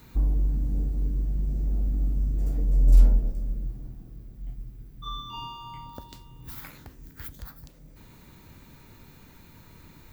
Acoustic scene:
elevator